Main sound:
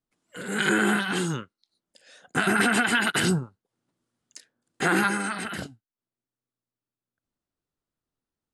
throat clearing